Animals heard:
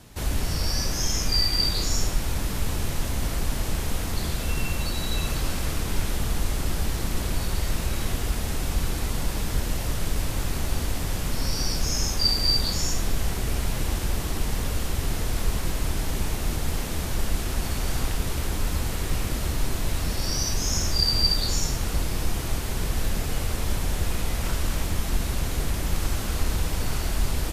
Black-throated Green Warbler, Hermit Thrush